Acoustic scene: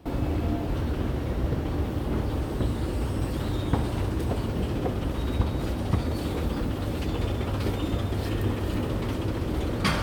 subway station